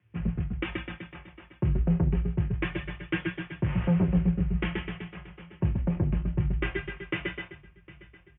120 Metallic Beat 02
4 bar Glitch/IDM drum loop. 120 BPM.